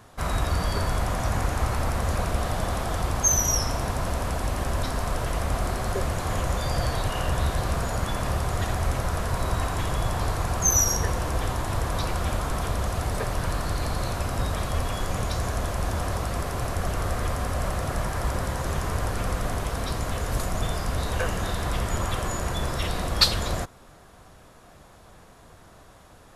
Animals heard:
Black-capped Chickadee, Red-winged Blackbird, Song Sparrow